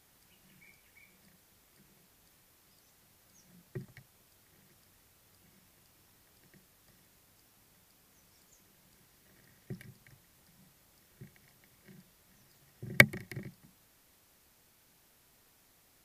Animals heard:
Common Bulbul